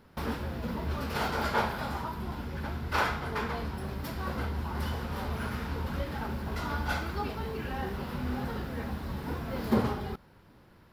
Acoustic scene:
restaurant